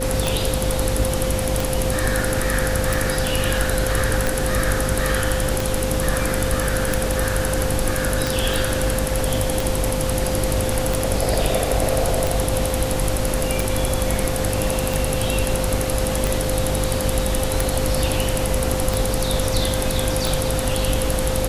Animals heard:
American Crow, Ovenbird, Red-eyed Vireo